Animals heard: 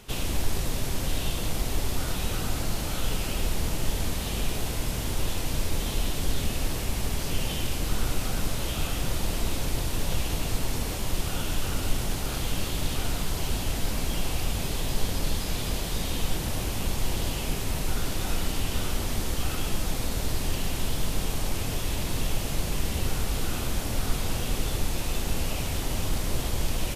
American Crow, Ovenbird, Red-eyed Vireo